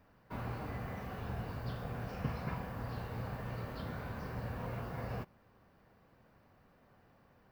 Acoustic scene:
residential area